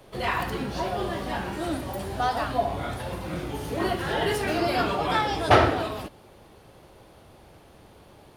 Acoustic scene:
restaurant